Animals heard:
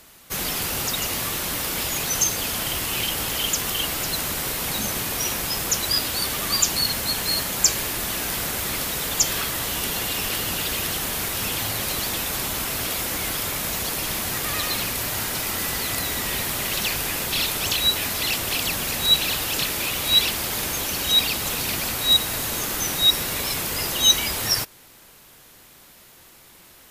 Beautiful Sunbird, Pygmy Batis, Rufous Chatterer